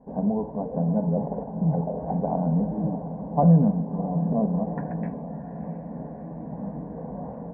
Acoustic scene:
restaurant